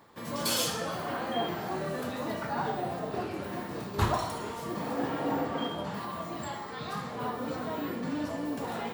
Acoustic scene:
crowded indoor